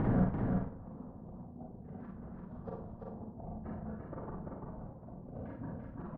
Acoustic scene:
bus